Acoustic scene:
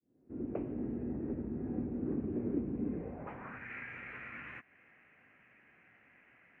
cafe